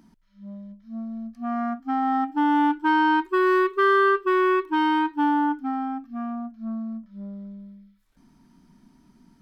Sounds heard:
wind instrument and woodwind instrument, musical instrument, music